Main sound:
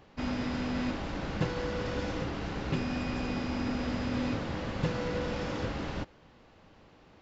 slide rail